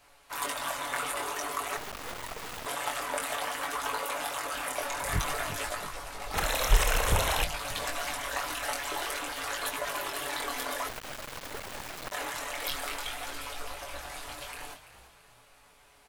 Running Water
A calm small river of water running.
This record was taken in the French Mountains, during the beginning of the spring.
relaxing, out, ambience, field-recording, river, flow, nature, calm, flowing, water, brook, peacefull, liquid, running, ambient, stream, trickle